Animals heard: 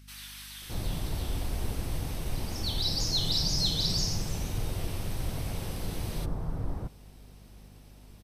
Common Yellowthroat, Ovenbird